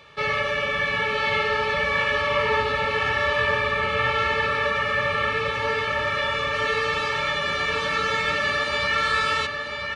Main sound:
siren